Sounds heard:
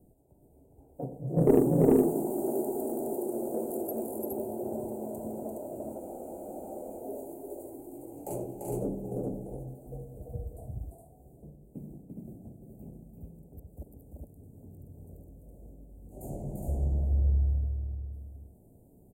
door open close, footsteps, keychain, toilet flushing